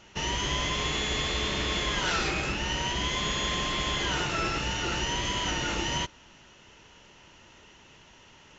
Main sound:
pump